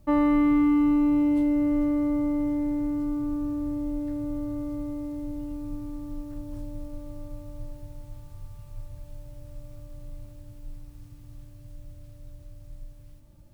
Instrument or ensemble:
grand piano